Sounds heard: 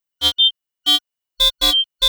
alarm